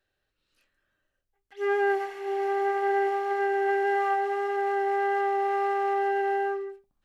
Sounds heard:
wind instrument and woodwind instrument, musical instrument, music